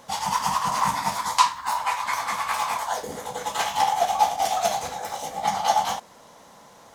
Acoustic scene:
restroom